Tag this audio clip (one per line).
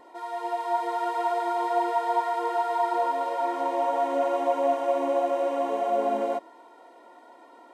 unison
ambiance
top
pretty
church
voices
ambient
cinematic
mystic
grand
texture
haunted
reverberated
dramatic
soundtrack
creepy
scary
atmosphere
moment
chorus
ghost
strange
sinister
choir
synthetizer
reverb
rising
synth
anxious